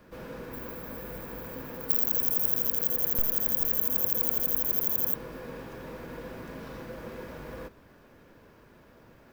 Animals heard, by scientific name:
Poecilimon ebneri